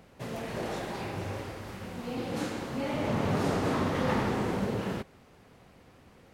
Churchgoers and tourists in the church of Madonna del Sasso.
They are leaving after mass or taking pictures.
Recorded in Ticino (Tessin), Switzerland.